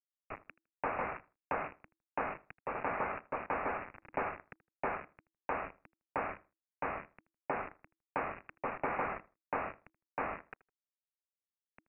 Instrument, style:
drum kit, rock